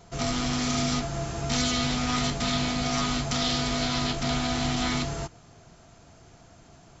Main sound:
slide rail